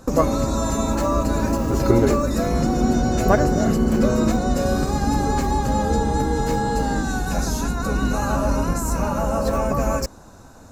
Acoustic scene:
car